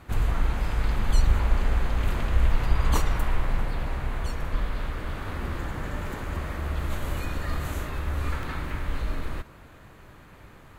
Parque urbano 2
ambiance, ambience, binaural, city, dogs, field-recording, paisaje-sonoro, park, PCM-M10, Sony, Soundman-OKM-II, soundscpae, urban